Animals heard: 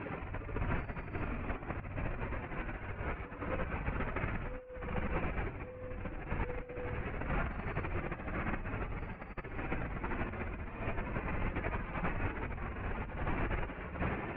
Black-throated Green Warbler